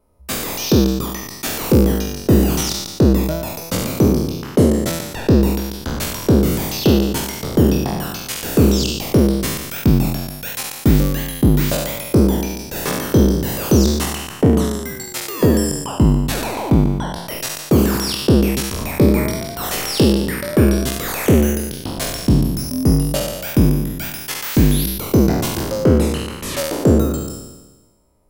rock crushes scissors
beat, digital, electronic, fm, loop, modular, synth, synthesizer, weird